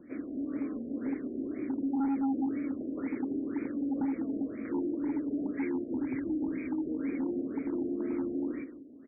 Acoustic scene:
subway station